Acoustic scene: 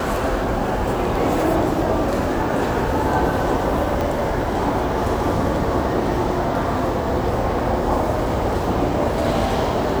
crowded indoor